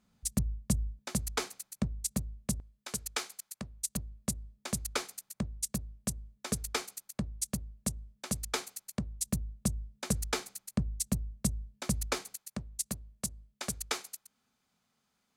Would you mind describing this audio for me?
futuregarage-loop2
Here's a Future Garage drum break, snares on the 4th downbeat. 134.